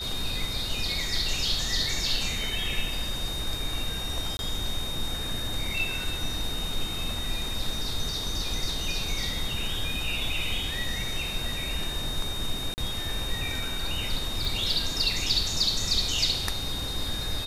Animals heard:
Black-throated Green Warbler, Eastern Wood pewee, Ovenbird, Rose-breasted Grosbeak, Scarlet Tanager, Wood Thrush